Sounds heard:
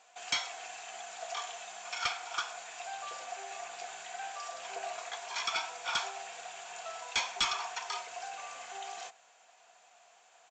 cutlery dishes, phone ringing, running water